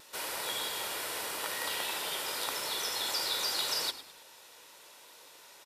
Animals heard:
Blue-headed Vireo, Hermit Thrush, Ovenbird